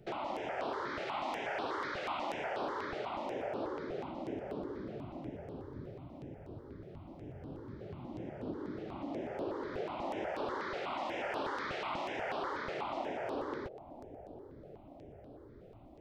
Synthesized Ocean Waves / Wind
I synthesized this by making white noise, then applying a bandpass filter, and finally applying a wah-wah filter thing at a very low freq. in audacity.